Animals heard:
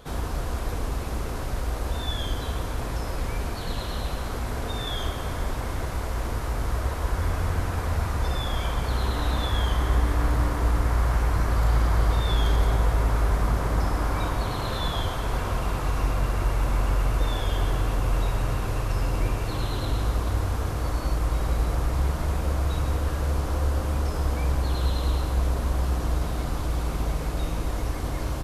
Blue Jay, Eastern Towhee